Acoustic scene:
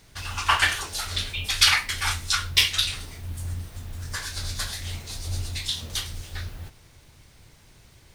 restroom